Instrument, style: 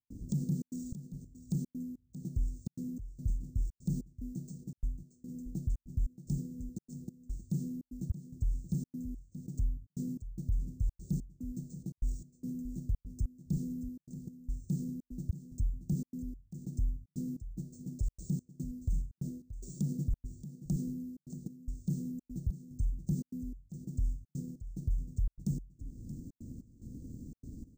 drum kit, funk